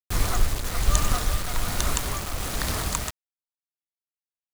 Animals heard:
Canada Goose